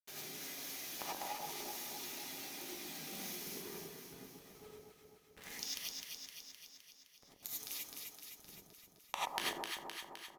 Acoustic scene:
restroom